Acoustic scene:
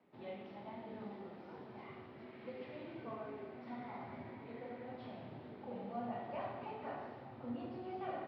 subway station